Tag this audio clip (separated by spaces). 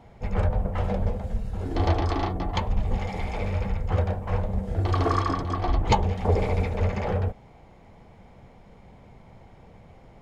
field-recording mechanical new-mexico water water-pump windmill windpump